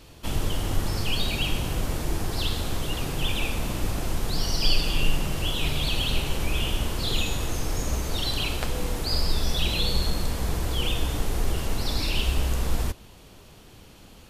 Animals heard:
Brown Creeper, Eastern Wood pewee, Red-eyed Vireo, Scarlet Tanager